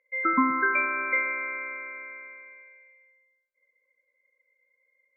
Puzzle Game Victory Melody
win, beep, bloop, end, click, synth, game, game-menu, uix, startup, application, menu, puzzle, lose, mute, bleep, correct, clicks, sfx, event, ui, gui, timer, blip, achievement, button, buttons